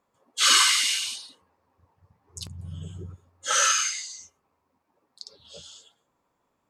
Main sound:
sigh